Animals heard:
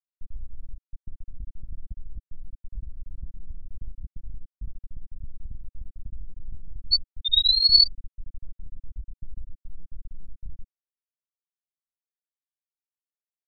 Eastern Wood pewee, Ovenbird, Red-eyed Vireo, Winter Wren, Wood Thrush